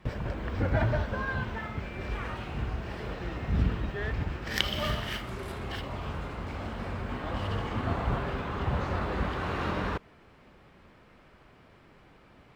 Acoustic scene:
residential area